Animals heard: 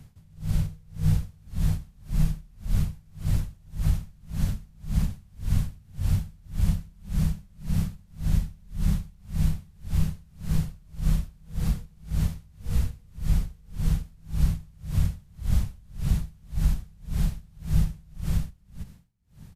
Mourning Dove